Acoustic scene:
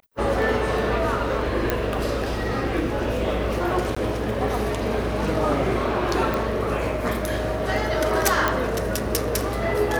subway station